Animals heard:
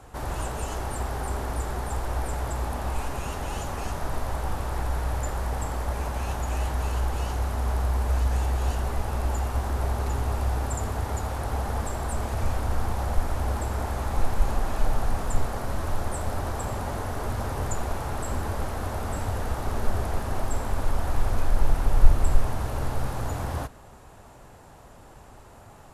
Tufted Titmouse